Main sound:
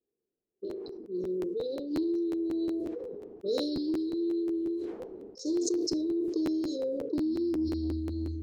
sigh